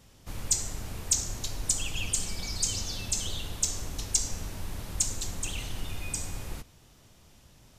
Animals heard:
Chestnut-sided Warbler, Eastern Chipmunk, Hermit Thrush, Red-eyed Vireo